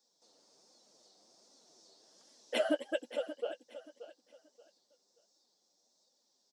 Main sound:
cough